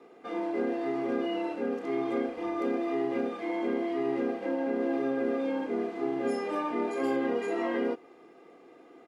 Carousel / Merry-Go-Round, Brighton Beach, UK
Recorded on a Zoom H2 while taking a walk along the prom in Brighton.
amusement, automaton, Brighton, carnival, carousel, fair, fairground, fun, hurdy-gurdy, merry-go-round, organ